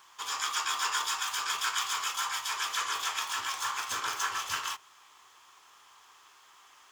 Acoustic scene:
restroom